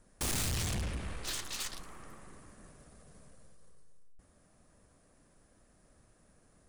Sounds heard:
gunshot and gunfire, explosion